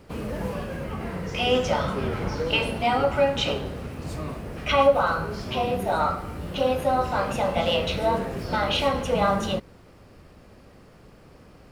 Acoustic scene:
subway station